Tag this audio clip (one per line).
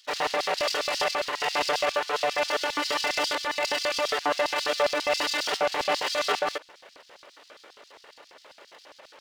ambience
ambient
atmosphere
background
background-sound
cinematic
dark
deep
drama
dramatic
drone
film
hollywood
horror
mood
movie
music
pad
scary
sci-fi
sfx
soundeffect
soundscape
space
spooky
suspense
thiller
thrill
trailer